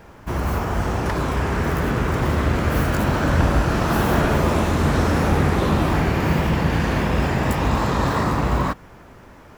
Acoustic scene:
street